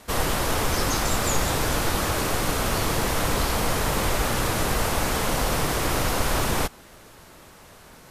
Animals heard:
Wilson's Warbler